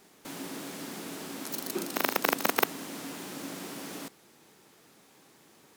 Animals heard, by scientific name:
Anelytra tristellata